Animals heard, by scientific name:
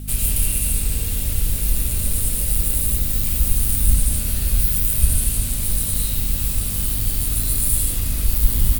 Chorthippus dorsatus